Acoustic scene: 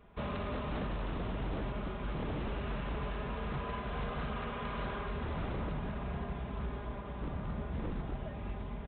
street